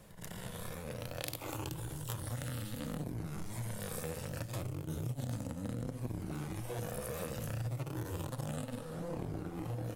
Rotate metal 1
Recorded with H4n - Rotating two bits of aluminium in a circular motion.
circular, stereo, ring, rotate, soft, metal